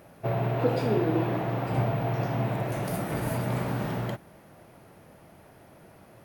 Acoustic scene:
elevator